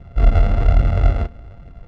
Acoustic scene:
car